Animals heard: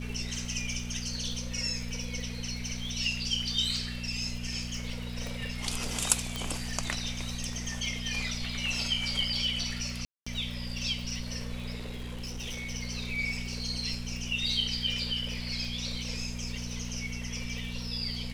Apapane, Iiwi, Omao, Warbling White-eye